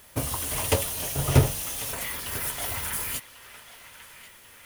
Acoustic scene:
kitchen